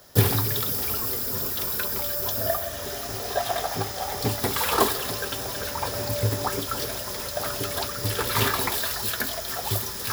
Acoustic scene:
kitchen